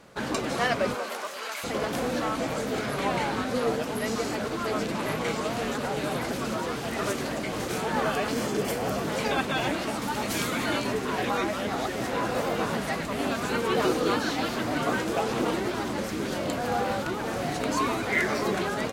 outdoor community festival crowd ext medium active walla after meal time in crowd close german and english voices and activity
medium, festival, ext, walla, crowd, community, outdoor